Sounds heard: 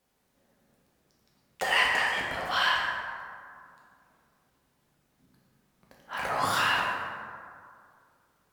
whispering, human voice